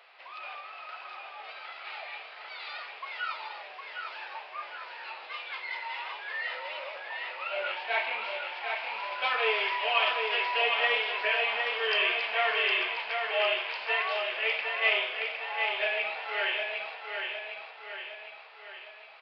Announcer at a rodeo competition, ending with nice announcement for lady to please meet her family at the VCU tent.